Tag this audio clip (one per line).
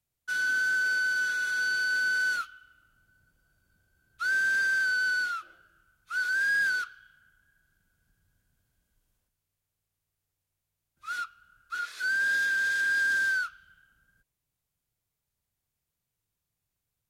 Yle
Steam-train
Train
Field-Recording
Vihellys
Tehosteet
Junat
Rautatie
Soundfx
Suomi
Rail-traffic
Railway
Juna
Yleisradio
Finland
Whistle
Raideliikenne
Trains
Finnish-Broadcasting-Company